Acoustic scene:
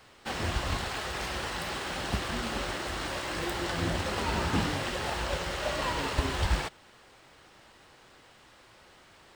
park